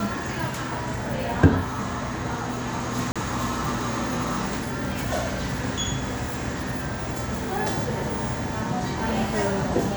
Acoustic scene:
crowded indoor